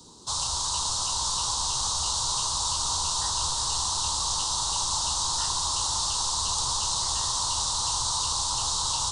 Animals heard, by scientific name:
Sphaenorhynchus surdus